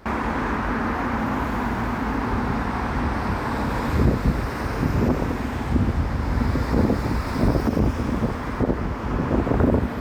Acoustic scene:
street